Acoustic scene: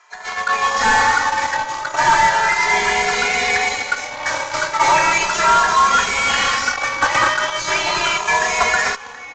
car